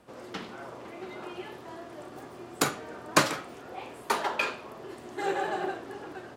making drink 1
This is a recording of a barista preparing a coffee drink at the Folsom St. Coffee Co. in Boulder, Colorado.